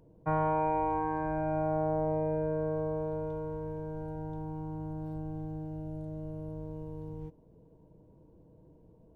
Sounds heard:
piano, keyboard (musical), musical instrument, music